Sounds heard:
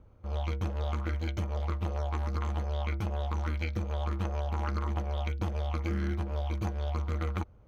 musical instrument, music